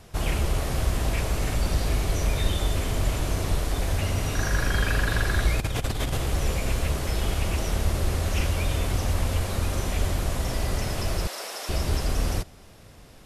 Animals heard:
Eastern Kingbird, Gray Catbird, unidentified bird